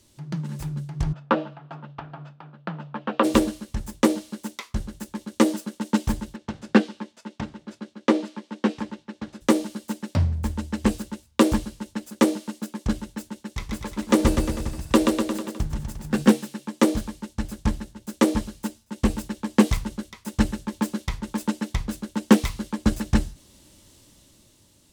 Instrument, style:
drum kit, rock